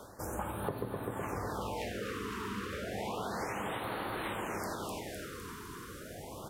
Preparing water for tea
Recording of ne filling a steel bowl in the kitchen.
Recorded using Rode fly mic connected to Samsung s9e.
filling, stove, sink, Tap, water, steel, Kitchen, bowl, running